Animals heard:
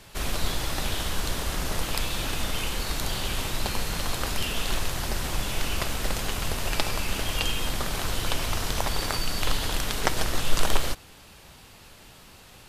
Black-throated Green Warbler, Eastern Wood pewee, Red-eyed Vireo